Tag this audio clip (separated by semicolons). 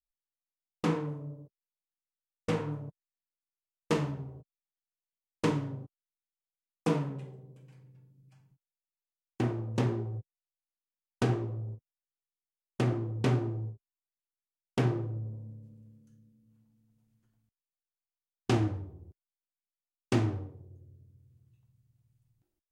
tomtom; tom